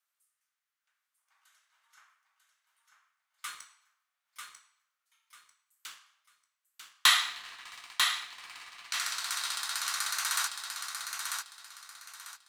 Heavy door squeak, recorded with Sony PCM-D50
door, squeak, wood